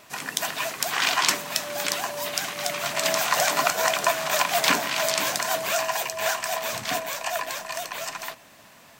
Soundscape Regenboog Abdillah Aiman Besal Otman
Belgium students from De Regenboog school in Sint-Jans-Molenbeek, Brussels used MySounds from Swiss students at the GEMS World Academy in Etoy, to create this composition.